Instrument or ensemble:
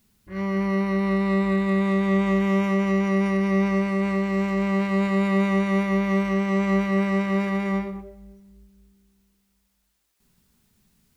cello